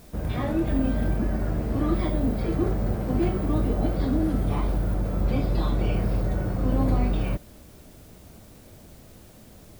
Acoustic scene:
bus